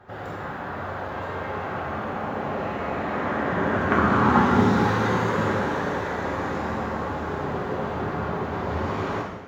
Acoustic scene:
street